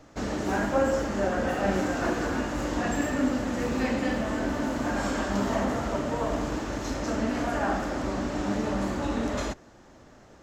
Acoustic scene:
subway station